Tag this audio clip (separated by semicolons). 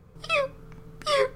shout; scream